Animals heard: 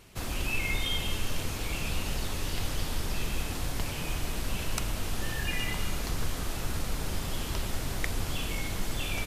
American Robin, Ovenbird, Wood Thrush